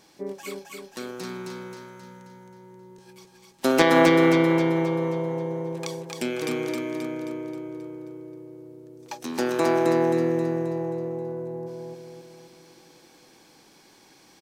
Short guitar riff. Ibanez guitar into FEL Microphone Amplifier BMA2, PCM-M10 recorder